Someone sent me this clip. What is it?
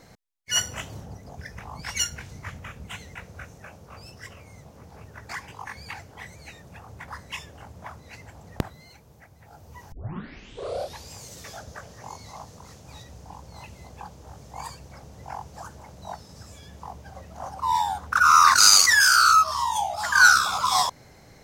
Australian Magpie
Magpie family group singing/calling in the morning in Kings Park Perth Western Australia. Magpies call in family groups to locate each other, acert dominance and too defend their territory.
Bird, Sounds, Magpie, Song, Field-recording, Call, Australian, Chorus, Morning